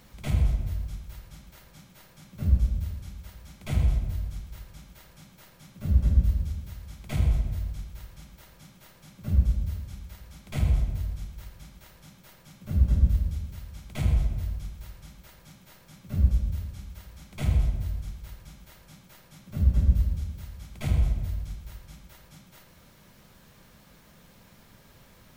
The Washing Machine [Drum Loop]
Drum loop that sounds like a washing machine or a dryer with heavy clothes in it!
beat, drum, loop, dryer, drums, percussion, washing-machine, bpm, drum-loop, laundry, rhythm